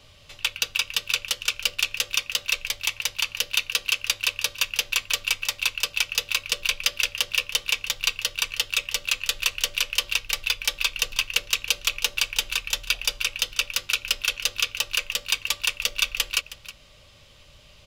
Timer Ticking
A ticking timer built into an electric oven. The ticking is quite fast and has quite a bit of a 'clunk' as it resonates through the panel of the cooker. Could be used as the countdown timer of a bomb.
Recorded using a pair of Lewitt LCT540S microphones into a Zoom F3.
This file will loop smoothly so if you need the sound to last longer, simply paste it after itself or loop it.
counter, 1-10